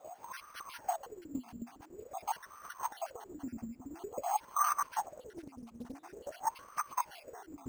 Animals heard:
Blue-headed Vireo, Ovenbird, Pine Warbler, Red-eyed Vireo